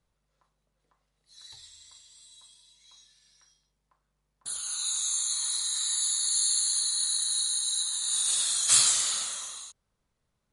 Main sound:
laughter